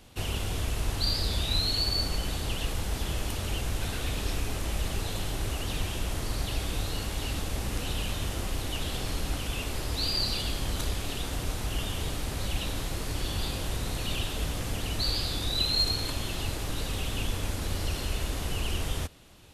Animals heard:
Eastern Wood-Pewee, Red-eyed Vireo